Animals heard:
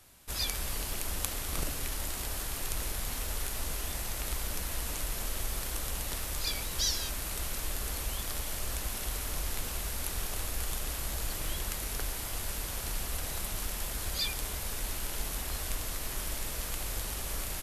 Hawaii Amakihi, House Finch